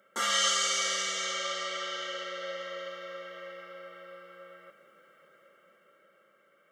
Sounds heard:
gong, percussion, musical instrument, music